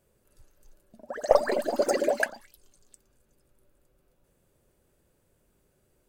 Bubbles Gentle With Fizz
Short Bubble sequence with gentle fizz aftermath